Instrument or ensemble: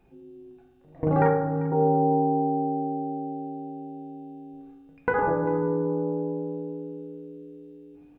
electric guitar